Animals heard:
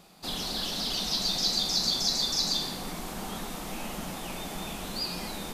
Black-throated Blue Warbler, Eastern Wood pewee, Ovenbird, Scarlet Tanager